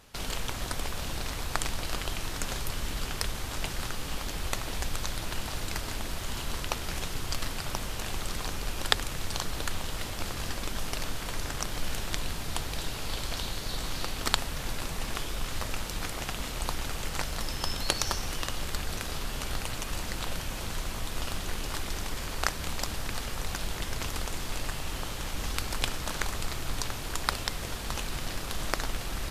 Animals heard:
Black-throated Green Warbler, Ovenbird